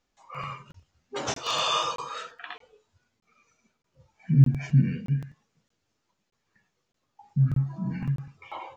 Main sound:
sigh